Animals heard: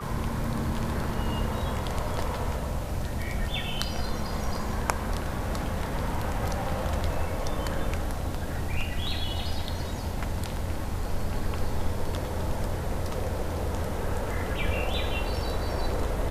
Hermit Thrush, Swainson's Thrush, Yellow-rumped Warbler